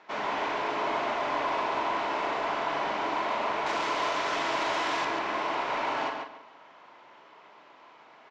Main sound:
fan